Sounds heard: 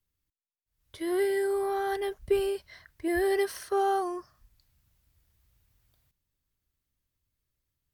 female singing, singing, human voice